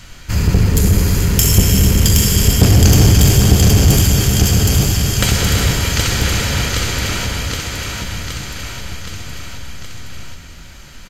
some noise made of what I have on my workplace... just in few minutes. enjoy =)